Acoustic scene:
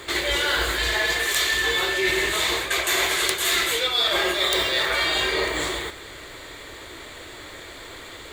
crowded indoor